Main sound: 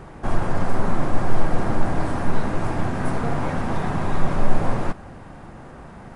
bus